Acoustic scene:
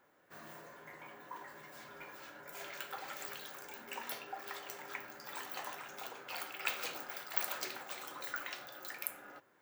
restroom